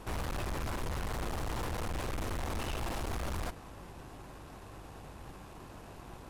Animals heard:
Baltimore Oriole